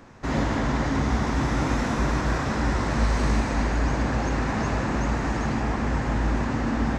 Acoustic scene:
residential area